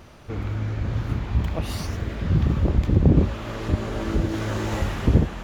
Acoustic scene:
street